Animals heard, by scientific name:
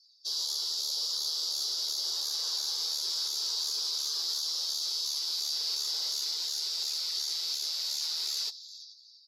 Megatibicen pronotalis